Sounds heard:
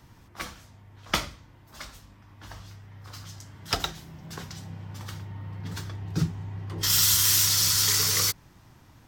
footsteps, running water